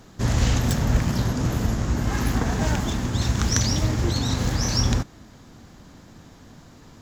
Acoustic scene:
residential area